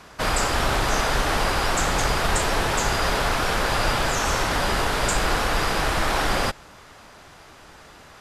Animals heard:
Rufous-capped Warbler